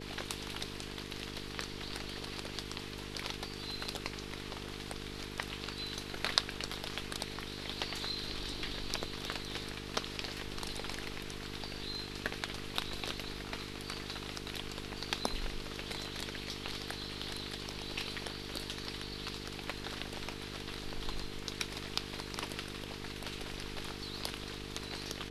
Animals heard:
Hawaii Amakihi